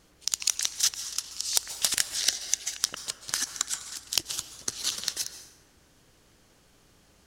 Recorded CandyWrapper02
Opening up some candy from the wrapper.
candy, wrapper